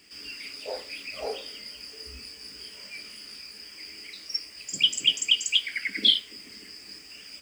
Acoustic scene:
park